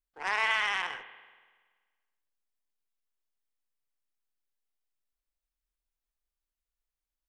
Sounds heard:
meow, cat, domestic animals and pets, animal